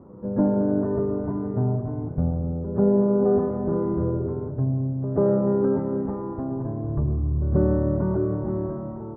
Common 50’s chord progression Yamaha acoustic guitar loop with reverb.